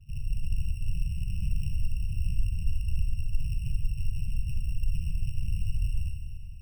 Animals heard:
American Crow, Red-eyed Vireo